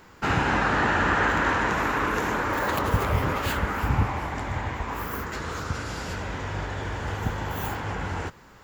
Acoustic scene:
street